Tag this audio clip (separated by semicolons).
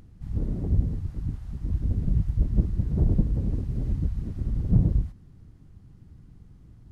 background; bad; clipping; cracking; crappy; editing; microphone; noise; whoosh; wind; windy